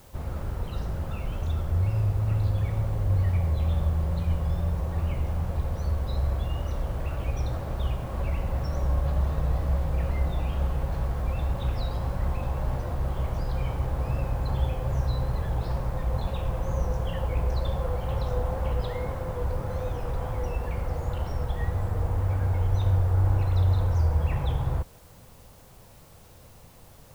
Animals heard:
Gray Catbird